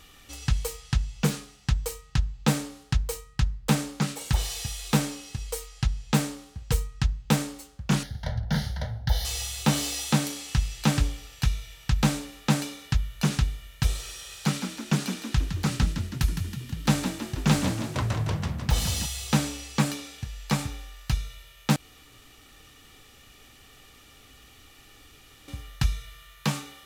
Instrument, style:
drum kit, rock